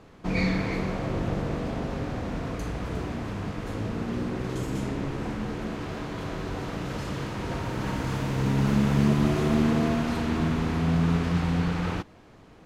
Thailand Bangkok traffic light morning motorcycles from 2nd floor window heavy echo tight street1
Thailand Bangkok traffic light morning motorcycles from 2nd floor window heavy echo tight street
field-recording, Bangkok, morning, motorcycles, traffic, Thailand